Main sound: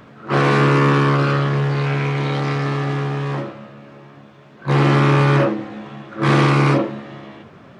ship or boat